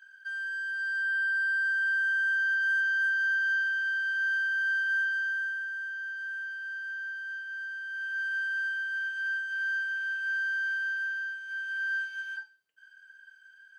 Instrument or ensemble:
baroque soprano recorder